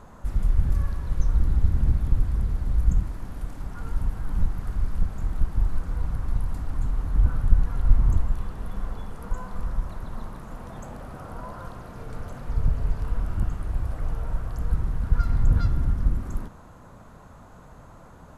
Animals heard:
Canada Goose, Northern Cardinal